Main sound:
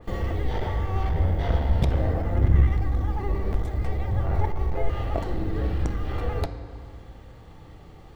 mosquito